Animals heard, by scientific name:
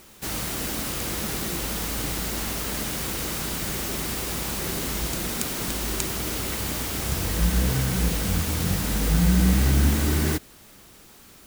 Chorthippus brunneus